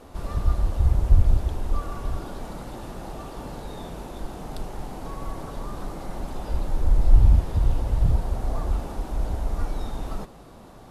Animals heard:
Canada Goose